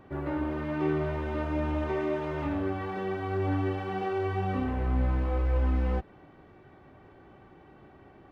Death of an Octopus - slowed 20 percent
Piano and synthetics, designed by me to be used in your project. This version of the fragment is slowed down 20 percent. This ambient fragment has been one of my favorites and looking forward in sharing it with you guys to see what you can use it for!
*Nicholas The Octopus Camarena*
Nicholas "The Octopus" Camarena
background, fragment, ambient, synthetic, short